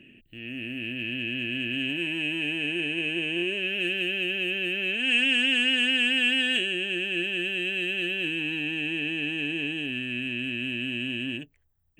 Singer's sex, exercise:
male, arpeggios